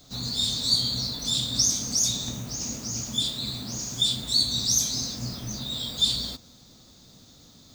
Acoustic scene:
park